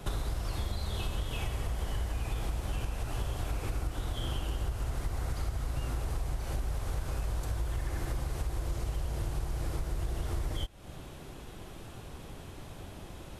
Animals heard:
Veery